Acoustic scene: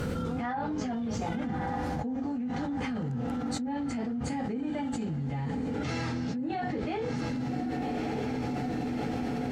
bus